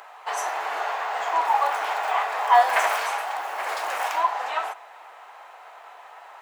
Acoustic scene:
bus